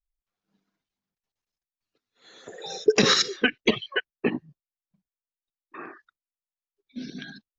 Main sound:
cough